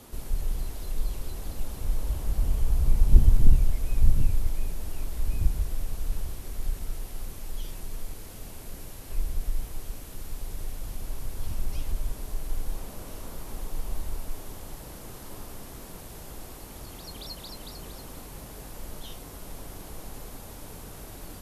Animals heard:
Hawaii Amakihi, Red-billed Leiothrix